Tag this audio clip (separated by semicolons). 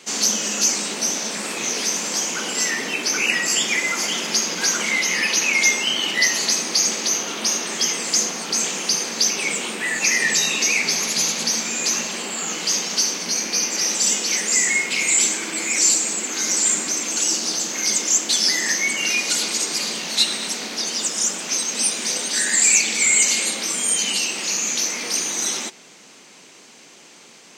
ambiance; birds; city; field-recording; singing; summer